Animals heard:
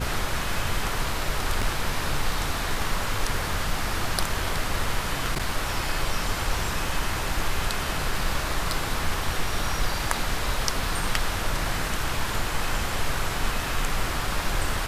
Black-throated Blue Warbler, Black-throated Green Warbler, Eastern Chipmunk